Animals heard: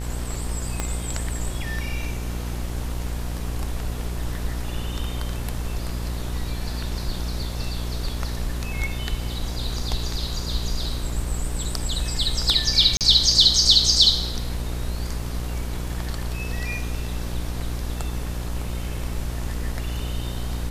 Black-and-white Warbler, Eastern Wood pewee, Ovenbird, Ruffed Grouse, Wood Thrush